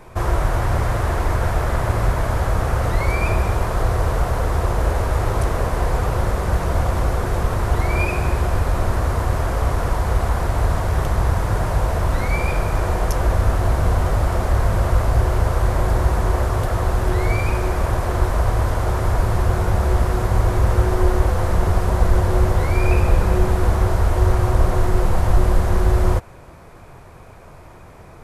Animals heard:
Great Crested Flycatcher